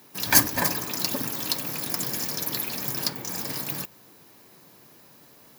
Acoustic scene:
kitchen